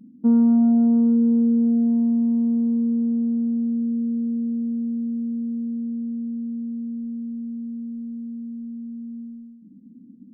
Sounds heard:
bass guitar, guitar, plucked string instrument, musical instrument, music